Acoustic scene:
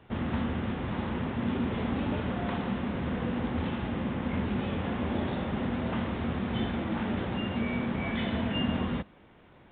subway station